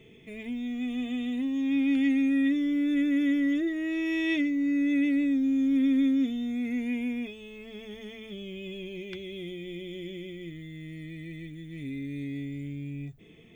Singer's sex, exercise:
male, scales